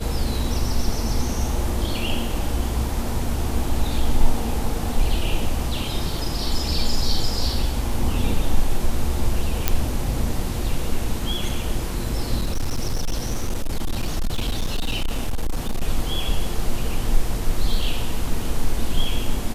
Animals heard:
Black-throated Blue Warbler, Common Yellowthroat, Ovenbird, Red-eyed Vireo